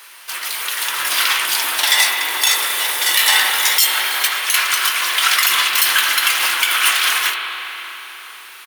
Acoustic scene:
kitchen